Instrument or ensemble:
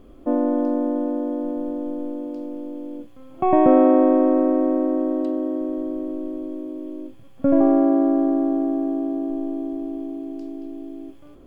electric guitar